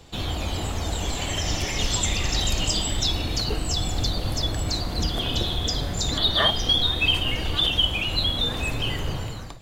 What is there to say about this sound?
los sonidos de pajaros en la uem